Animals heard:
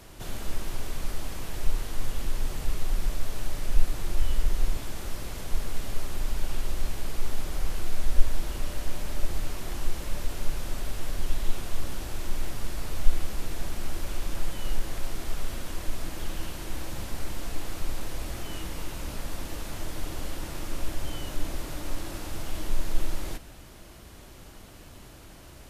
Blue Jay, Red-eyed Vireo